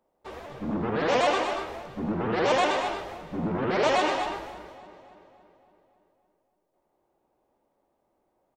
Funky Alarm 04
Funky Alarm
Created using Audacity